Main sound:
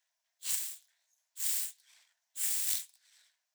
sniff